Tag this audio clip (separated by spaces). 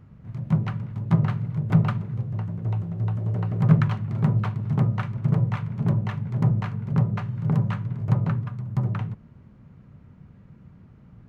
Japan traditional field-recording Taiko France atmosphere drummers drums ambience music-festival Japanese Paris street fete-de-la-musique soundscape